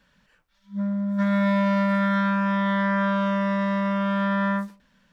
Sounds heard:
wind instrument and woodwind instrument, musical instrument, music